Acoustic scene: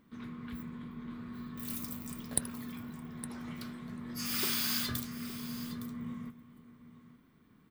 restroom